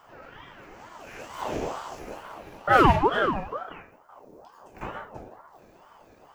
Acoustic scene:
elevator